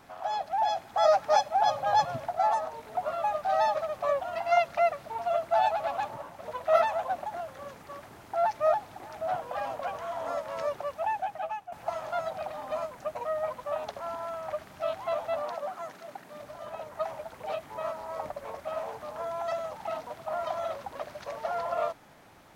Group of Whooper Swans (Cygnus cygnus) calling on the field with some water splashing.
Recorded with Tascam DR-100 internal mics in Finland. Morning in october 2012.
swan, birds, whooper-swan